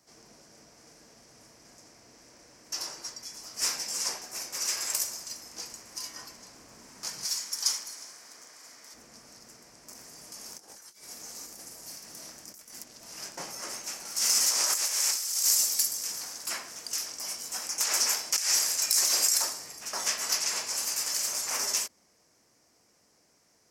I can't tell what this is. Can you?
construction glass debris falling though chute into dumpster
chute, construction, debris, dumpster, falling, glass, into, though